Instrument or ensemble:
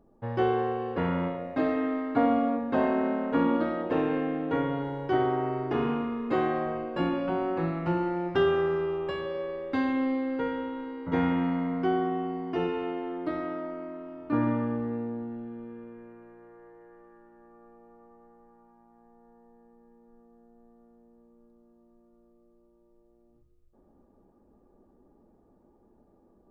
solo piano